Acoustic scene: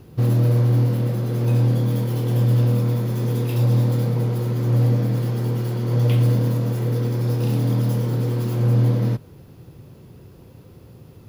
restroom